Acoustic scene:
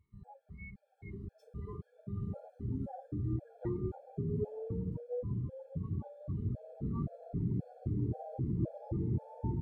subway